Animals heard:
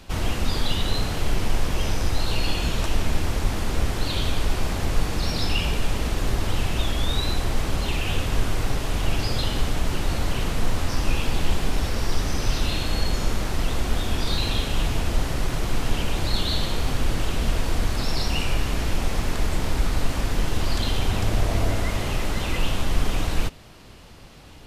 Black-throated Green Warbler, Eastern Wood pewee, Red-eyed Vireo